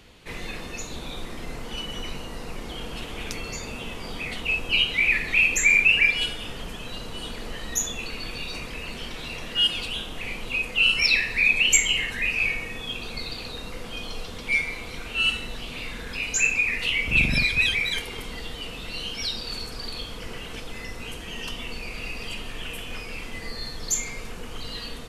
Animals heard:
Apapane, Iiwi, Red-billed Leiothrix